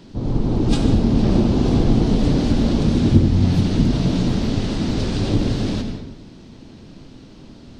Thunderstorm and rain in the countryside
Excerpt from a violent storm in the south of France, recorded June 8, 2013 at 7:00 PM
rain, rumble, thunderstorm